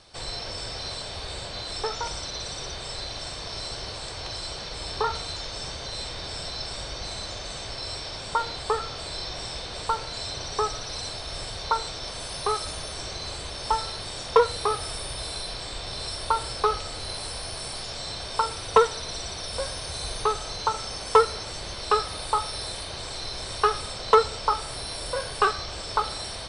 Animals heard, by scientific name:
Boana faber